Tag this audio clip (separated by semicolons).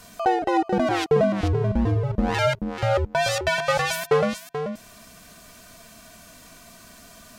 bass; kat; leftfield; electro; chords; acid; synth; idm; glitch; thumb; alesis; micron; beats; base; ambient